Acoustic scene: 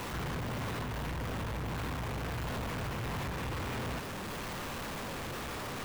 residential area